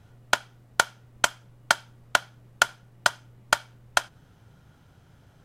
A real metronome!
metronome, sound